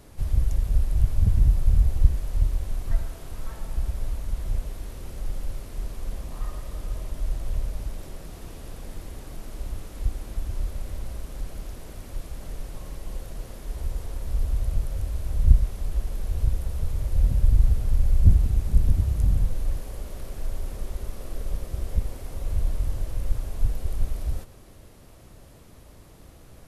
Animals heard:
Canada Goose